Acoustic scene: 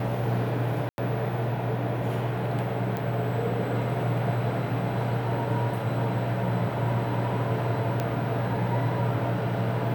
elevator